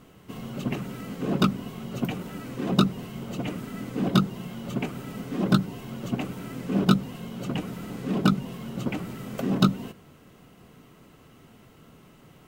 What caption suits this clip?
Windshield wipers in the rain at night.
driving, rain, squeak, water, windshield, wipers